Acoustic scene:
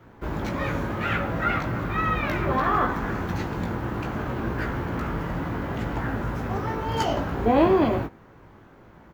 residential area